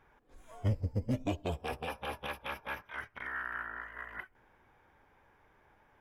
Demon evil laughing
My "evil" laughter slightly processed. Works wonderfully with some reverb. I left it dry on purpose.
laugh, scary